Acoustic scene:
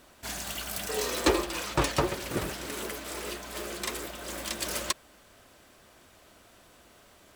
kitchen